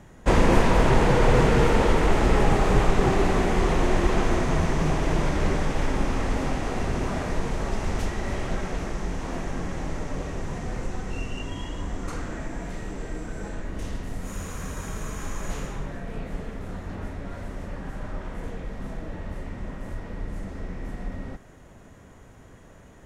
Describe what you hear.
Subway Platform Noise with Train Aproach and Stop
station, under-ground, new-york, city, approaching, nyc